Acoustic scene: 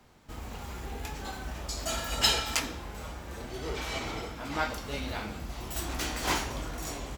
restaurant